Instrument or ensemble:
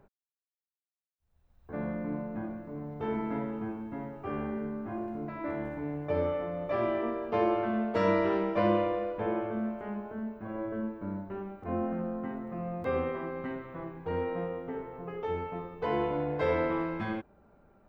solo piano